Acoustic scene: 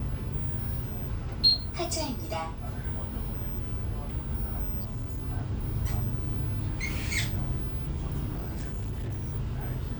bus